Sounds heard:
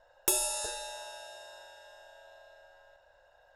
crash cymbal, cymbal, percussion, musical instrument, music